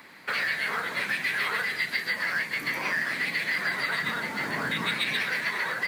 Сroaking frogs in the river. Recorded in Krasnodar Krai, south of the Russia, Black Sea coast. April 2016.
Krasnodar Krai is located in the southwestern part of the North Caucasus and borders with Rostov Oblast in the northeast, Stavropol Krai and Karachay-Cherkessia in the east, and with the Abkhazia region (internationally recognized as part of Georgia) in the south. The Republic of Adygea is completely encircled by the krai territory. The krai's Taman Peninsula is situated between the Sea of Azov in the north and the Black Sea in the south. In the west, the Kerch Strait separates the krai from the contested Crimean Peninsula, internationally recognised as part of Ukraine but under de facto Russian control. At its widest extent, the krai stretches for 327 kilometers (203 mi) from north to south and for 360 kilometers (220 mi) from east to west.